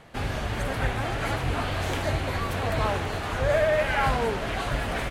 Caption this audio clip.
BUSY STREET CROWD AMBIENCE EXT BARCELONA 11 SEPT 2015 RADIO IN BACKGROUND
Busy street city ambience people Barcelona Catalunya
ambience, Barcelona, Busy, Catalunya, city, people, street